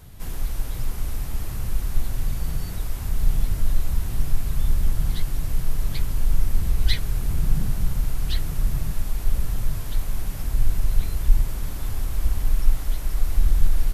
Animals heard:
Gray-crowned Rosy-Finch, White-crowned Sparrow